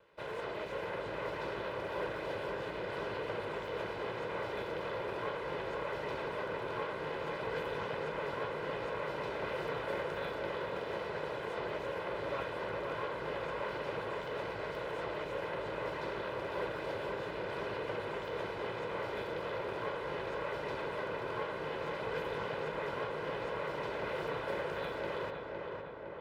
crowd int show movement walla murmur active whispers no steps nice smooth detailed sweetener
recorded with Sony PCM-D50, Tascam DAP1 DAT with AT835 stereo mic, or Zoom H2